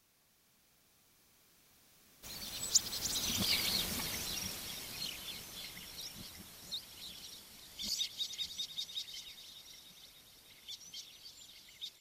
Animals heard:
Scarlet-chested Sunbird, White-browed Sparrow-Weaver